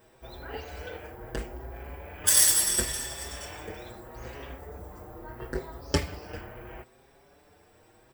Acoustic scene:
park